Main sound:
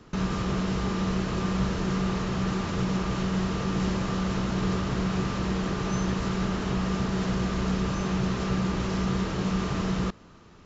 pump